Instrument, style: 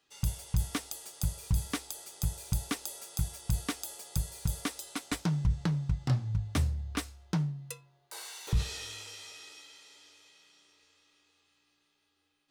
drum kit, jazz